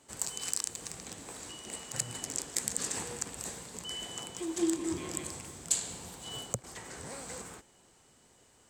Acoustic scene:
subway station